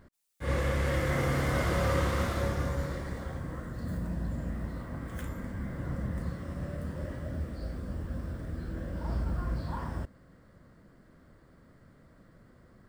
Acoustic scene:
residential area